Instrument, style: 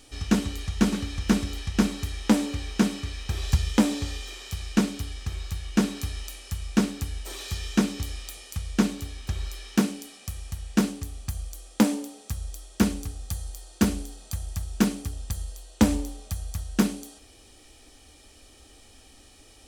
drum kit, rock